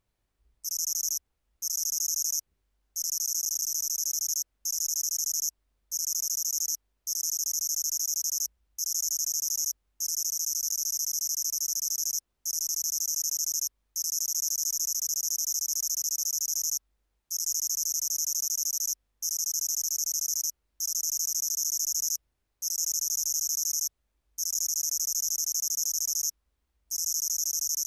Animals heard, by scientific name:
Svercus palmetorum